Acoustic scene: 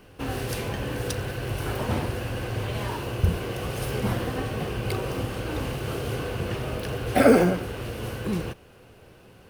restaurant